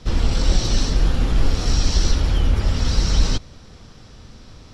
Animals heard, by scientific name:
Neotibicen robinsonianus